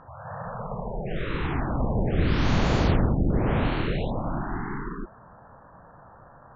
[AudioPaint] seastar
Created with AudioPaint from image of a seastar/flower-like thing.